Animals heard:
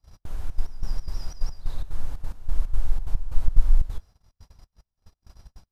Blue-headed Vireo, Yellow-rumped Warbler